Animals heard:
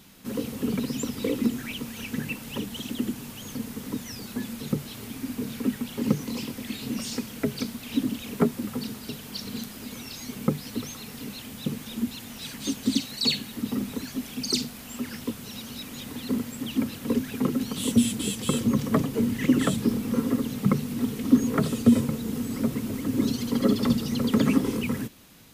Mariqua Sunbird, Rattling Cisticola, Rüppell's Starling